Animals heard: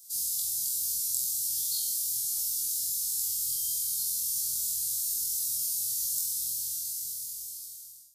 Black-throated Green Warbler, Hermit Thrush, Red-eyed Vireo